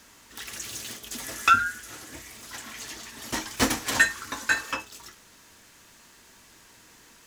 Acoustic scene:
kitchen